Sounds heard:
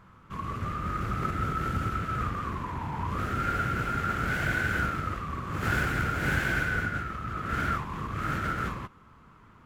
wind